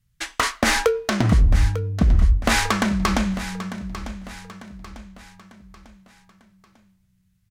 Trap Beat 130bpm
A trap beat made with XLN Addictive Drums in FL Studio 10. 22/10/14
130bpm, addictive, loops, beat, bpm, 130, trap, drums